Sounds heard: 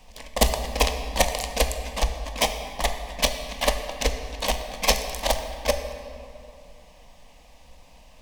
run